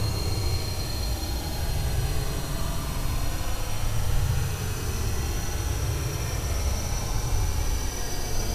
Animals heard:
American Crow, Black-throated Green Warbler, Hermit Thrush, Ovenbird, Red-eyed Vireo